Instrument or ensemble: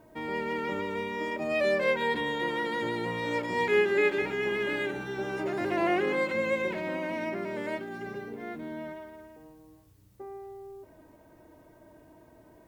accompanied violin